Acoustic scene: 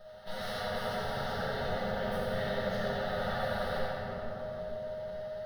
crowded indoor